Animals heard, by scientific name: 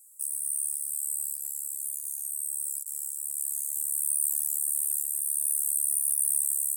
Bradyporus oniscus